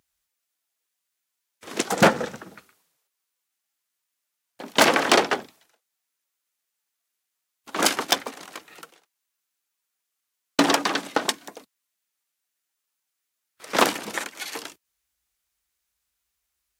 Wood impacts
wood, impact, impacts, hit, wooden